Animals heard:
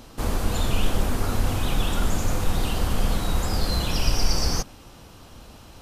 Black-capped Chickadee, Black-throated Blue Warbler, Red-eyed Vireo